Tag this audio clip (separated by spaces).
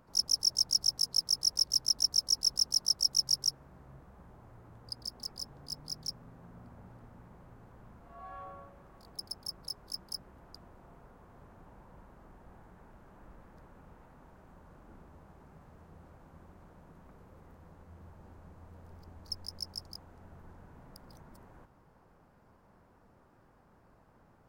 recording atmophere soundscape field ambience ambient general-noise